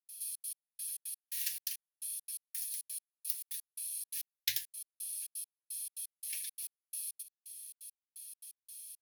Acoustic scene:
kitchen